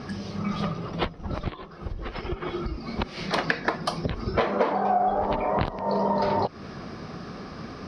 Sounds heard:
coffee machine, running water